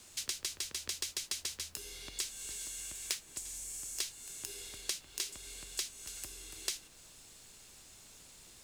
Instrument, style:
drum kit, blues